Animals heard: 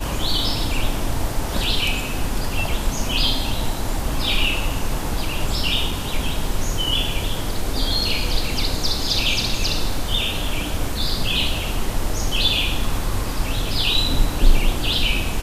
Black-capped Chickadee, Ovenbird, Red-eyed Vireo